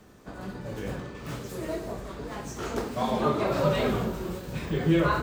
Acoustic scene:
cafe